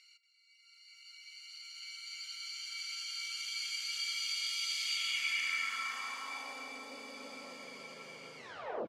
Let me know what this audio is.
Creepy Transition sound fx.